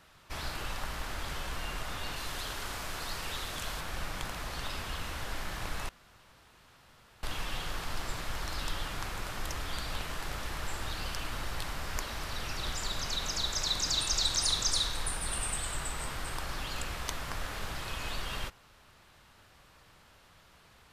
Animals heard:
Ovenbird, Red-eyed Vireo, Unknown